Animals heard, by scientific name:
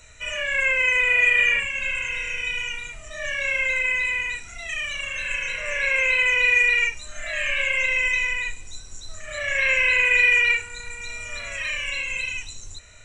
Leptodactylus podicipinus, Physalaemus albonotatus